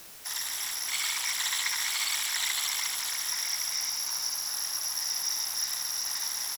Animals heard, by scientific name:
Boana albopunctata